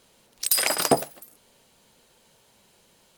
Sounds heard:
shatter, glass